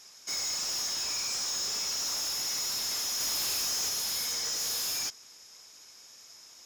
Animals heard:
Amazonian Motmot, Buff-throated Woodcreeper, Hauxwell's Thrush, Speckled Chachalaca